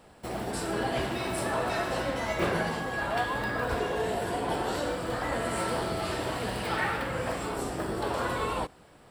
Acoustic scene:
crowded indoor